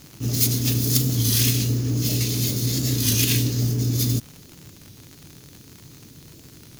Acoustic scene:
kitchen